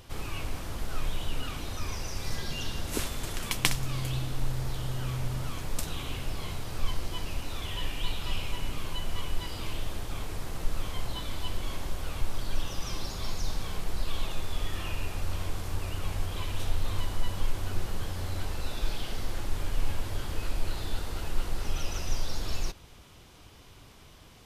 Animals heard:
Canada Geese, Chestnut-sided Warbler, Red-eyed Vireo, Wood Thrush